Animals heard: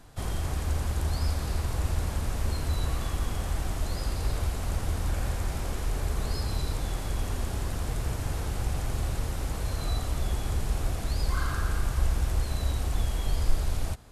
Black-capped Chickadee, Eastern Phoebe, Red-bellied Woodpecker